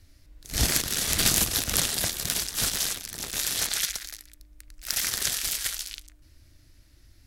Crumpling plastic sheet
Crumpling a plastic sheet.
{"fr":"Feuille de plastique chiffonée 1","desc":"Froisser une feuille plastifiée.","tags":"feuille plastique plastifée froisée chiffonée"}
crumpling, sheet, manipulation, plastic